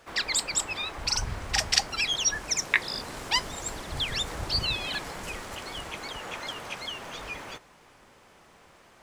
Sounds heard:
bird vocalization and bird call and bird song, bird, wild animals, animal